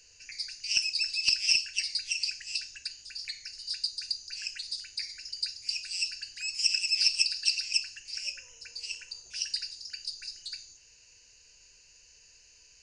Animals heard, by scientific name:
Dendropsophus minutus, Dendropsophus nanus, Leptodactylus podicipinus, Scinax fuscovarius